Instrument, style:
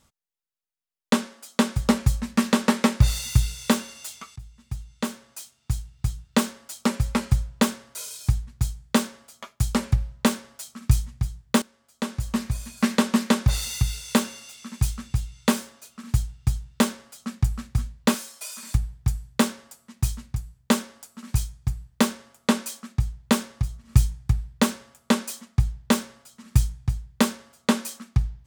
drum kit, funk